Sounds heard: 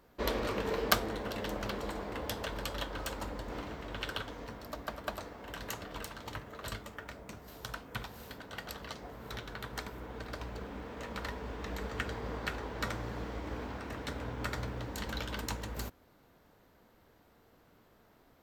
keyboard typing